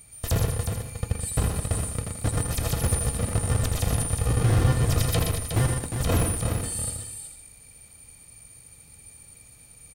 Blips and beeps made on an Alesis micron